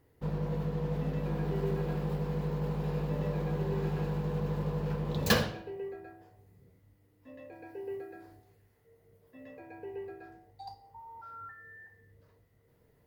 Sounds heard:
microwave, phone ringing